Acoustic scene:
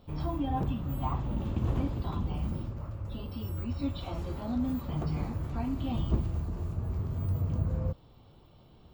bus